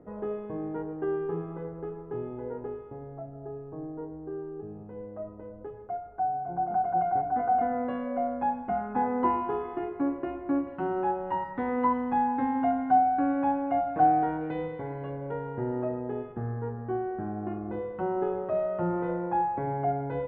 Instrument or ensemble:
solo piano